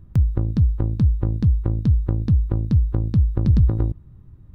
Short beat that loops nicely
Just a simple little thing i made in the free & open source DAW called LMMS.
It would be very fun if you left a comment on how you used this, I would be interested to hear.